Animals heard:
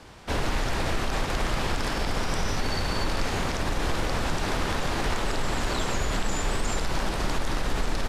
Black-throated Green Warbler, Blackburnian Warbler